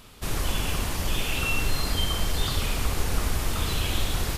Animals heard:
Hermit Thrush, Ovenbird, Red-eyed Vireo